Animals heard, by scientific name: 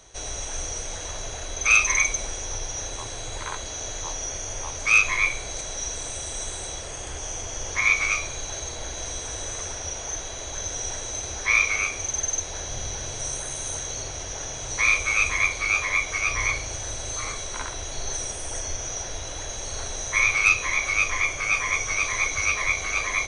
Boana albomarginata, Phyllomedusa distincta